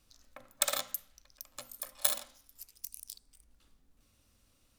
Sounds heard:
coin (dropping), domestic sounds and home sounds